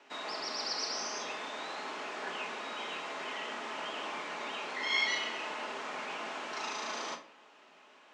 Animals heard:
Black-throated Blue Warbler, Blue Jay, Eastern Wood pewee, Red Squirrel, Scarlet Tanager, White-throated Sparrow